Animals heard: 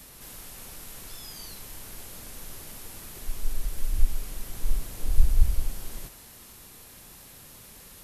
Hawaii Amakihi